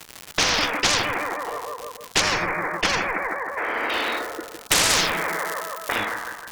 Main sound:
cough